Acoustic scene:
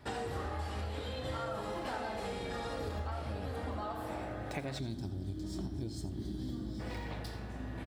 cafe